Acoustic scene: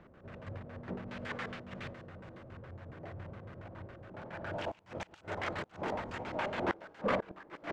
restroom